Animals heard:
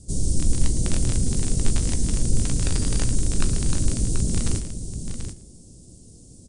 Black-throated Green Warbler